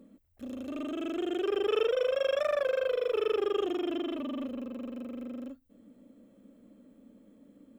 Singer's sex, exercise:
female, scales